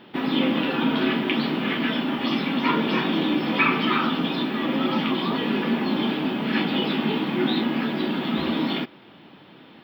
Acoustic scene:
park